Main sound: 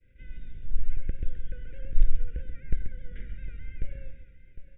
mosquito